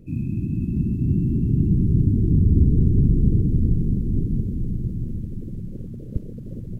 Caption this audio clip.
Power Star Rumble
I took Power Star for Rumble in VirtualANS.
VirtualANS, Star, Rumble, Power